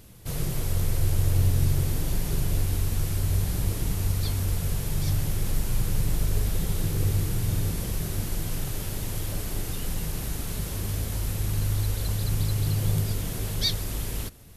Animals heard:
Hawaii Amakihi